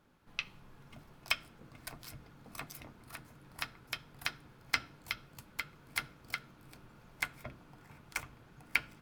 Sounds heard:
domestic sounds and home sounds